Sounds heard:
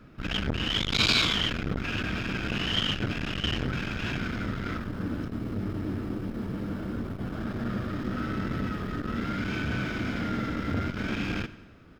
wind